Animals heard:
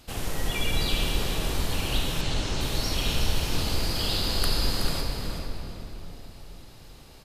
Ovenbird, Pine Warbler, Red-eyed Vireo, Wood Thrush